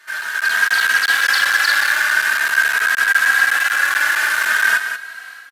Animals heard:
Hermit Thrush, Ovenbird